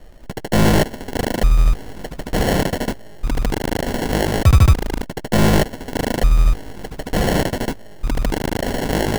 glitch stutter loop 200BPM
A quick glitch sound I made.
200, beat, bpm, glitch, gross, loop, stutter